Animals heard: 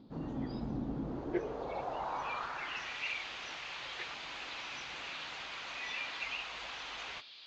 American Goldfinch, American Robin, Eastern Kingbird, Gray Catbird